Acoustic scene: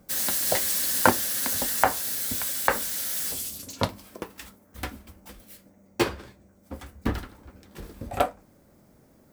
kitchen